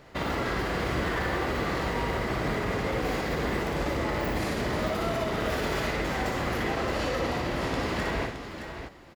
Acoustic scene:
crowded indoor